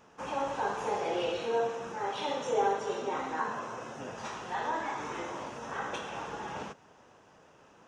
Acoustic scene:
subway station